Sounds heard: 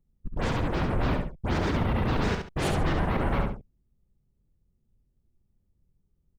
scratching (performance technique), musical instrument, music